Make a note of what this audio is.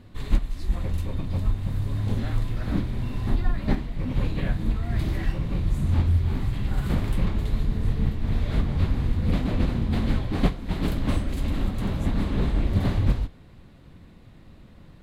Blackfriars - Announcement the station is closed